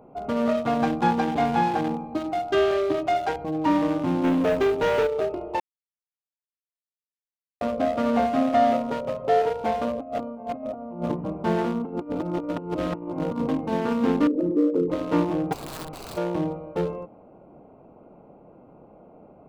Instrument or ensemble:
solo piano